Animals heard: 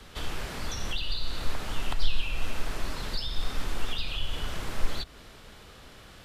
Red-eyed Vireo